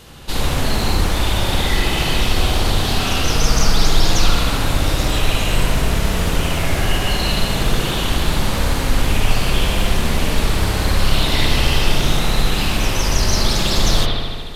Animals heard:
Black-capped Chickadee, Black-throated Blue Warbler, Blackburnian Warbler, Chestnut-sided Warbler, Eastern Wood pewee, Ovenbird, Red-eyed Vireo, Wood Thrush